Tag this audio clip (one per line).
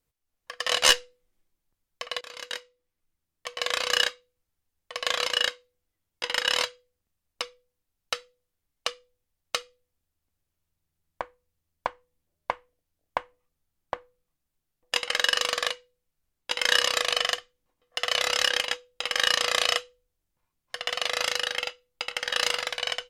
percussion
glass
flickr
marble